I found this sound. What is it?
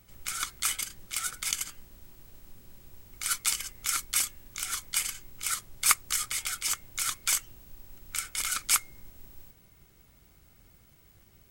slot cars07
The sound of the hand-held controller for small electric toy cars. In the shape of a plunger, there is a spring inside and some copper strips that slide along a wire resistor. It is operated using the thumb.
During a "race" the controller was in almost constant motion, except for long straight-a-ways where it was fully depressed.
Recorded using an M-Audio Micro-Track with the stock "T" stereo mic held about 6" above the center of the oval.
ho, 1960s, scale, electric, slot-car, toy